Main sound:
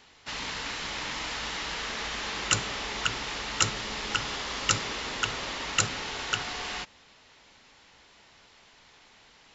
valve